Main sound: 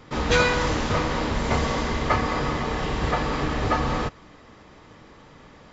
slide rail